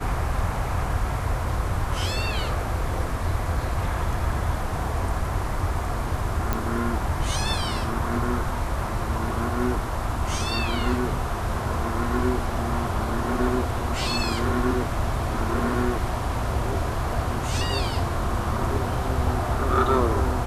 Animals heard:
Gray Catbird